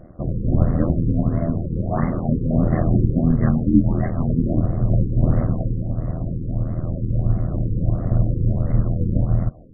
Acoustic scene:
bus